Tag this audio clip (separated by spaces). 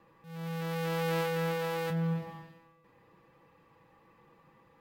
pad multisample saw reaktor